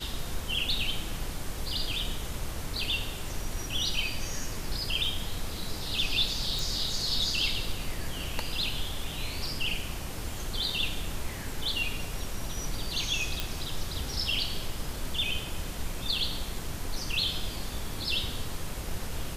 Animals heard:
Black-throated Green Warbler, Eastern Wood pewee, Ovenbird, Red-eyed Vireo, Scarlet Tanager